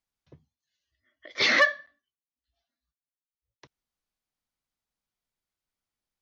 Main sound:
sneeze